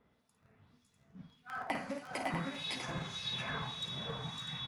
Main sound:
cough